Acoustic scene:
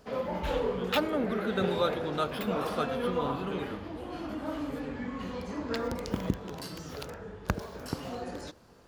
restaurant